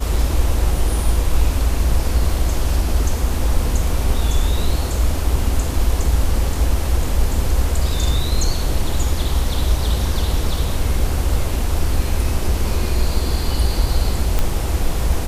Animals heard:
Eastern Wood pewee, Ovenbird, Pine Warbler